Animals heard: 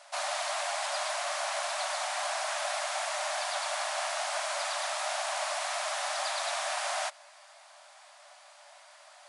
American Goldfinch